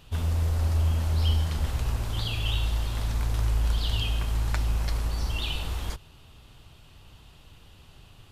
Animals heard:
Red-eyed Vireo